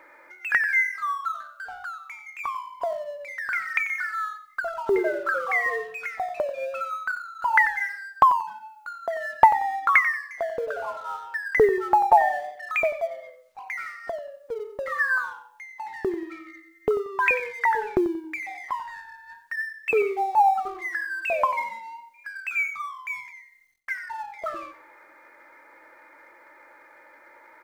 This sample is part of the "Space Machine" sample pack. 2 minutes of pure ambient deep space atmosphere. Ping pong in space.
ambient, drone, experimental, reaktor, soundscape